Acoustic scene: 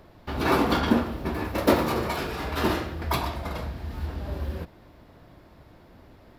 restaurant